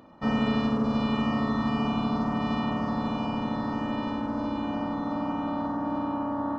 Slow Child of MetaBell
Several sounds generated in Camel Audio's software synthesizer Alchemy, mixed and recorded to disc in Logic and processed in BIAS Peak.
bell, electronic, metallic, processed, resonant, soundscape, synthesized, time-expansion